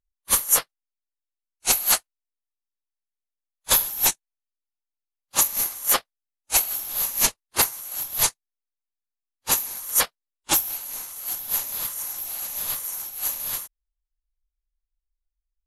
Accum Stutter
Multiple breath sounds. Heavily processed. Increasing length.
breath, highly-processed